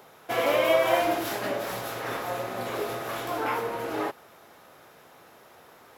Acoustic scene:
cafe